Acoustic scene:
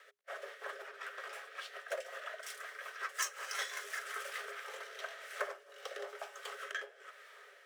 kitchen